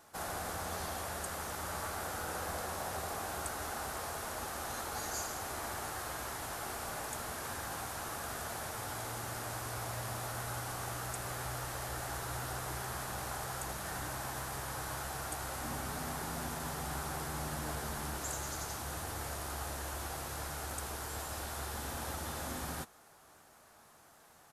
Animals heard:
American Robin